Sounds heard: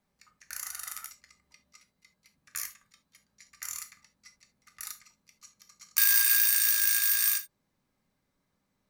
alarm, clock, mechanisms